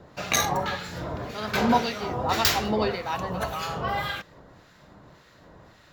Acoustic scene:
restaurant